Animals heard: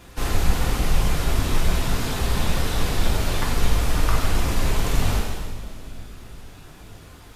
Ovenbird